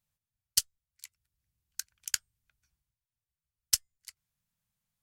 A gun being cocked and the trigger being pulled. No gun shot sound